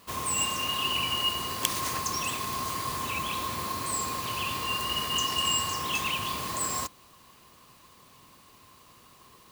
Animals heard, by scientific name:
Magicicada tredecim